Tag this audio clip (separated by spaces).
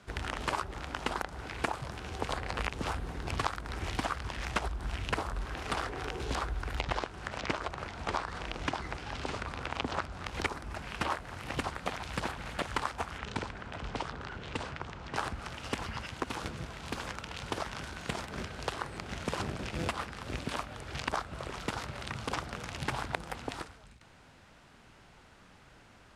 gravel stones walking dirt dust steps walk footsteps